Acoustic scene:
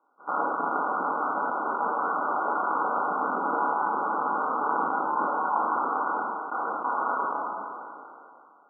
park